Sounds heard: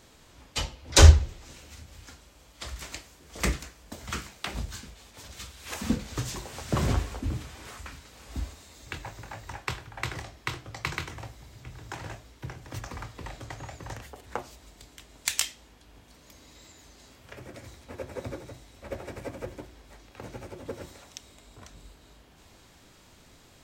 door open close, footsteps, keyboard typing